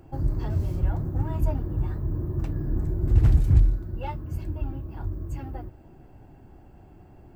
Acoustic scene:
car